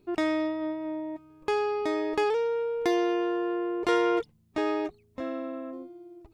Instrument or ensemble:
acoustic guitar